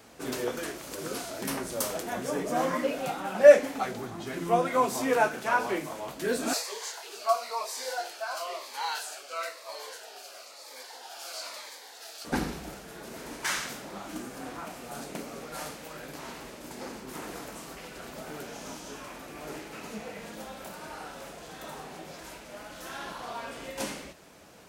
crowd int high school hallway lockers medium busy